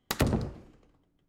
Bedroom wooden door close mic-ed mono - Post Squeak no knocks
A wooden door closing
close, closing, creaking, door, opening, rusty, squeaky, Wooden